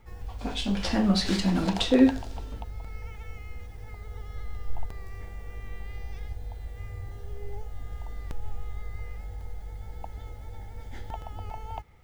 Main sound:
mosquito